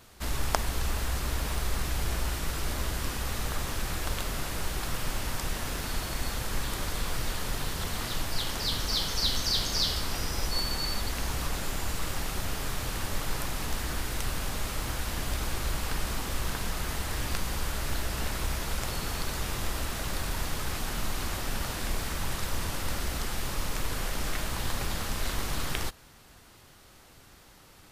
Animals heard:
Black-throated Green Warbler, Ovenbird